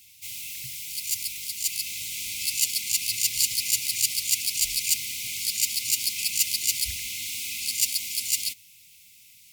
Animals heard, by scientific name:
Tessellana tessellata